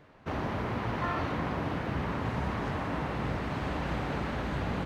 som exterior cidade
som exterior de uma cidade